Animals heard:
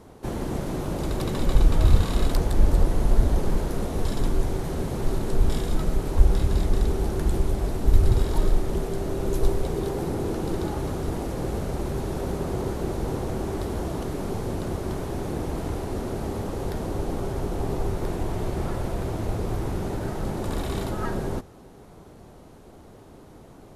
Canada Goose